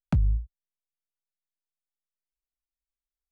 Free Kick drum made with drum synth